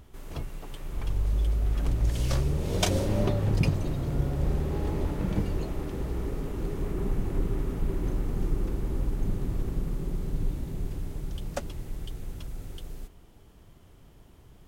driving a car in the city (stereo)
The full situation of driving a car from opening the car and starting the motor to driving from estate to city highway to parking the car.